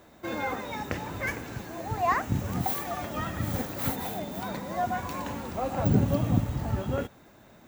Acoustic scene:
residential area